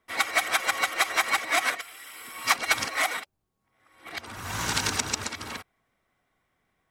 delphis SUZI COLD START LOOP #120 reverse
Cold Start Suzuki GSX 1100e engine sounds while the engine was cold.
120bpm, engine, gsx, motor, suzuki